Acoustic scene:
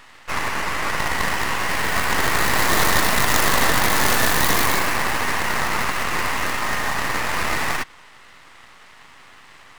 street